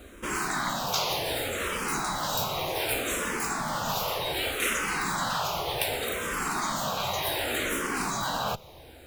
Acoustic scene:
subway station